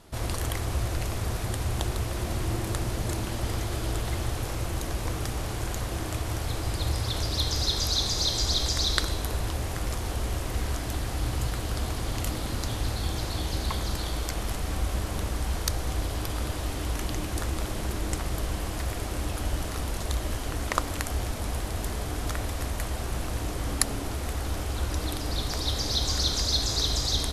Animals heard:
Ovenbird